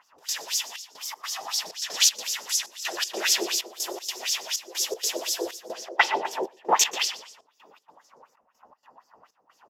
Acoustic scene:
restroom